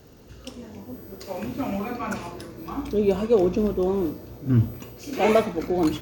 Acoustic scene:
restaurant